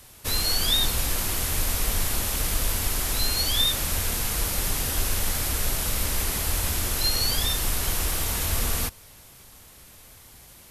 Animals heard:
Hawaii Amakihi